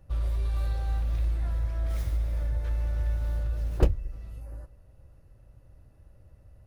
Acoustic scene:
car